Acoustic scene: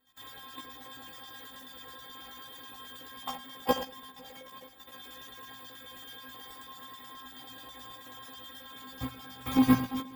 kitchen